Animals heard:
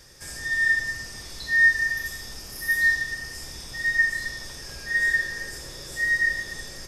Little Tinamou